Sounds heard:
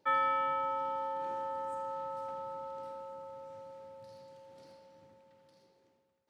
percussion, musical instrument, music